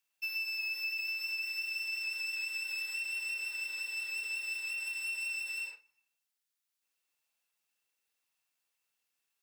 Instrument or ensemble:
violin